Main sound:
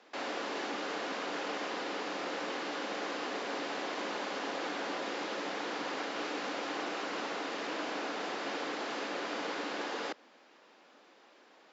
fan